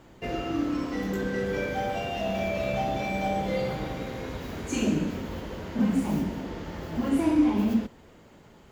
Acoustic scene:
subway station